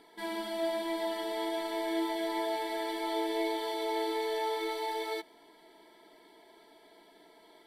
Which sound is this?
An ethereal sound made by processing female singing. Recording chain - Rode NT1-A (mic) - Sound Devices MixPre (preamp)
atmospheric, blurred, choir, emotion, ethereal, experimental, female, floating, girl, synthetic-atmospheres, vocal, voice